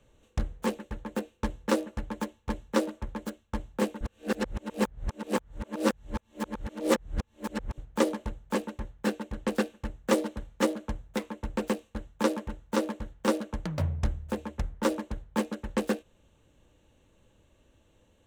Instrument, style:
drum kit, country